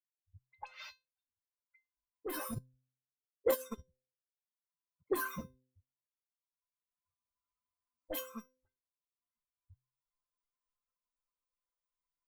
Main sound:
cough